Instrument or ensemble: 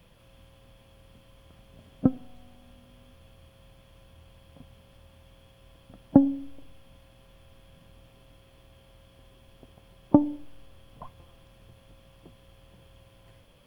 electric guitar